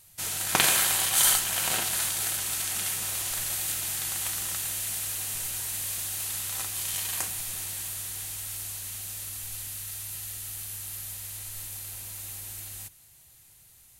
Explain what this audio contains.
Pouring water into a hot saucepan
Pouring a small amount of hot water into an empty hot frying pan. The water boils instantly, then the sound stops as the pan boils dry.
A second far larger quantity of water is poured in, this time until the pan goes off the boil.
boiling, hissing, frying-pan, Kitchen, frying, cooking, bubbling, water, saucepan, hiss